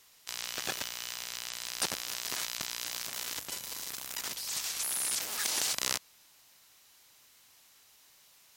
Electromagnetic Computer Sequence Mono Elektrousi
Electromagnetic - Computer - Sequence.
Gear: Elektrousi.
buzz, computer, electromagnetic, electronic, elektrousi, glitch, hum, interference, machine, mono, noise, zoomh5